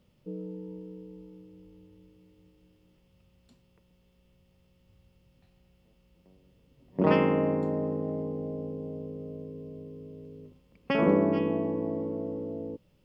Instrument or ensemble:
electric guitar